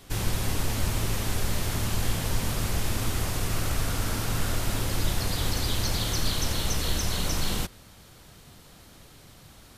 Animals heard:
American Crow, Ovenbird